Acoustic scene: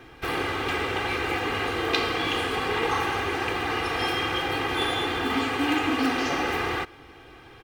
subway station